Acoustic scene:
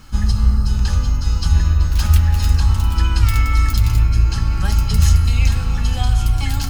car